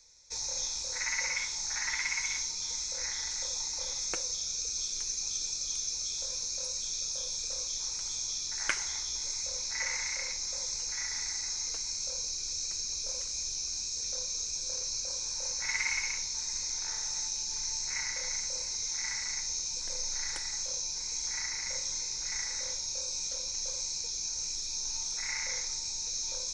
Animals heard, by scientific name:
Boana albopunctata, Boana lundii, Dendropsophus cruzi